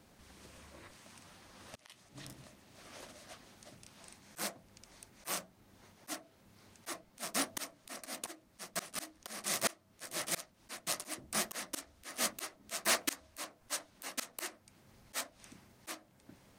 Cuaderno Espiral
book, cuaderno, cumbia, Espiral